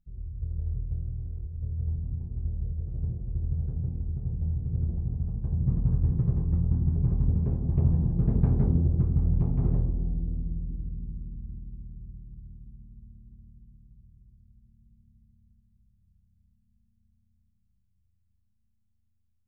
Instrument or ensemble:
bass drum